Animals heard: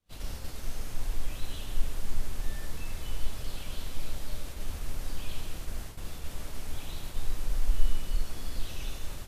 Black-throated Blue Warbler, Hermit Thrush, Ovenbird, Red-eyed Vireo